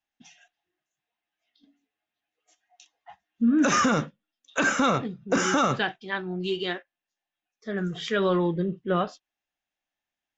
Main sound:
cough